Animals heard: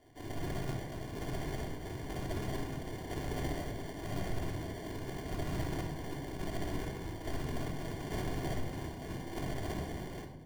Amazonian Grosbeak, Buff-breasted Wren, Golden-crowned Spadebill, Plumbeous Antbird, White-throated Toucan, unidentified bird